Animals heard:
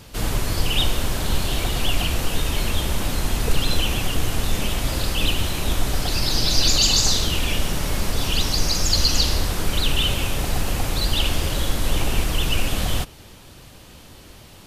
Chestnut-sided Warbler, Red-eyed Vireo